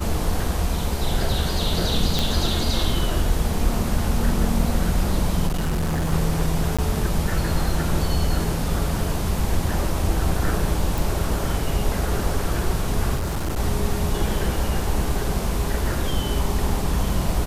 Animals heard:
Ovenbird, Red-winged Blackbird